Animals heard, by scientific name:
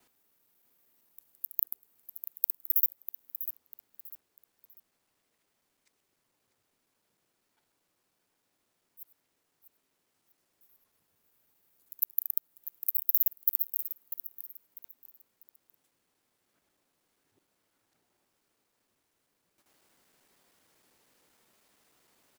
Platycleis affinis